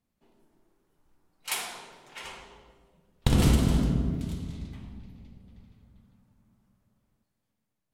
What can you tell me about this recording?
big metal unlock and slam
recording of unlocking and opening a heavy metal door in a garage and then slamming it to close. there is a bit of echo.recorded using a zoom h4n